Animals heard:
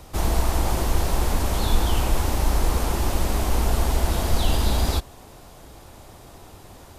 Ovenbird, Red-eyed Vireo